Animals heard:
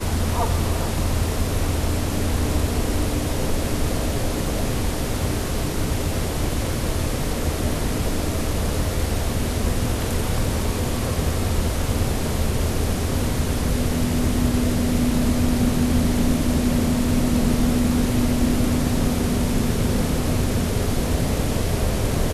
Canada Goose